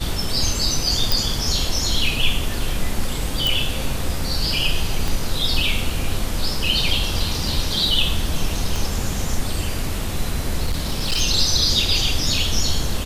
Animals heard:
Blackburnian Warbler, Eastern Wood pewee, Indigo Bunting, Ovenbird, Red-eyed Vireo, Wood Thrush